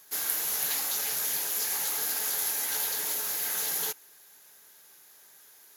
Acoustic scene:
restroom